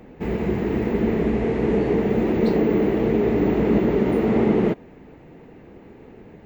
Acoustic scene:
subway